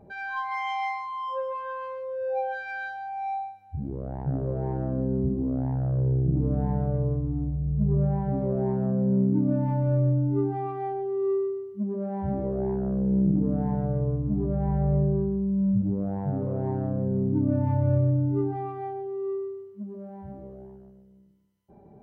Recurving Filter Arp
ambient, Blofeld, drone, eerie, evolving, experimental, pad, soundscape, space, wave, waves